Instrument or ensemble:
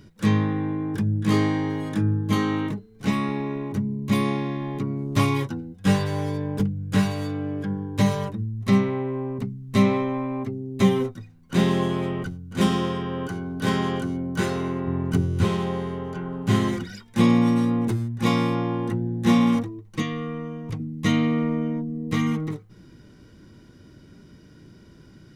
acoustic guitar